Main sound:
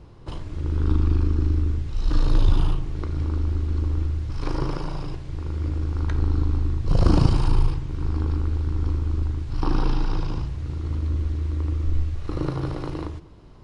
cat meow